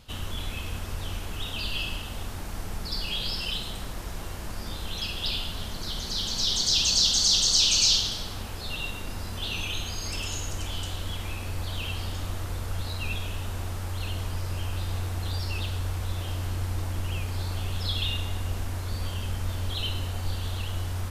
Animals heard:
Black-throated Green Warbler, Ovenbird, Red-eyed Vireo, Scarlet Tanager